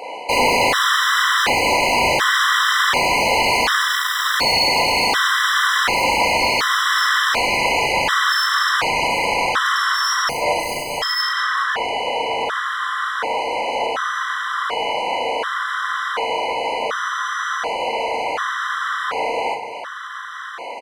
Recorded at Warszawa Stadion railway station, Poland with Zoom H4n internal mics.